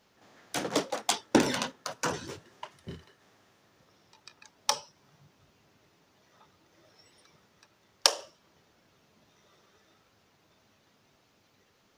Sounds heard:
footsteps, light switch